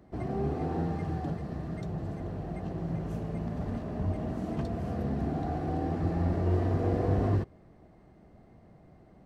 The Soccer Fans
60s, drama, radio, sounds